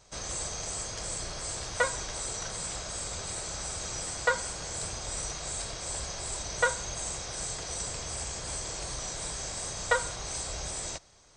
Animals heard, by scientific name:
Boana faber